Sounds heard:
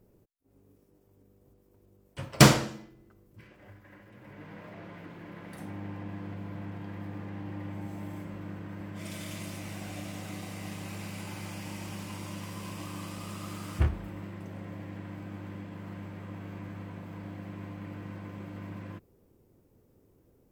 microwave, running water